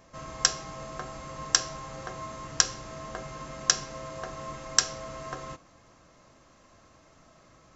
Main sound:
valve